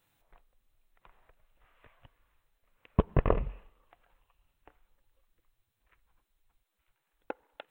Squeezing slimey, pitched down, quiet studio recording.